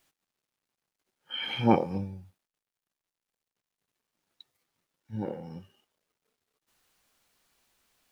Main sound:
sigh